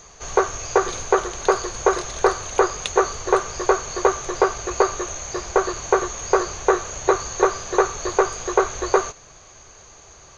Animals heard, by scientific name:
Adenomera marmorata, Boana faber